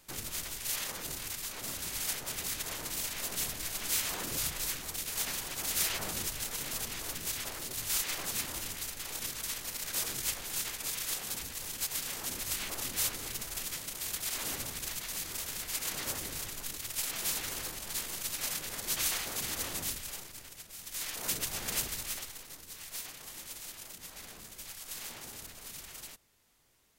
Noise Garden 20
1.This sample is part of the "Noise Garden" sample pack. 2 minutes of pure ambient droning noisescape. Another noise escape.
soundscape, reaktor, effect, electronic, drone, noise